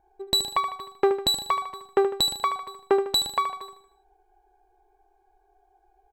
Synth Loop 18
Synth stabs from a sound design session intended for a techno release.
design, electronic, experimental, line, loop, music, oneshot, pack, sample, sound, stab, synth, techno